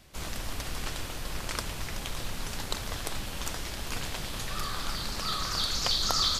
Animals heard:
American Crow, Ovenbird